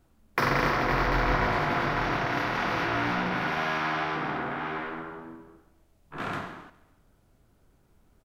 Heavy door groan and creaking in reverberant space. Processed with iZotope RX7.)